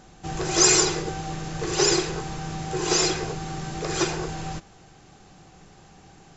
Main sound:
slide rail